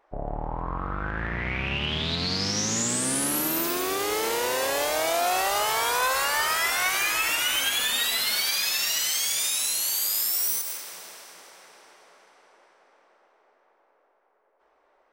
Riser Pitched 07b
Riser made with Massive in Reaper. Eight bars long.
percussion, trance